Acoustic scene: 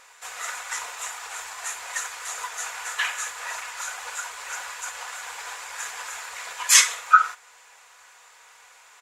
restroom